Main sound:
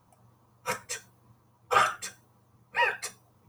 sniff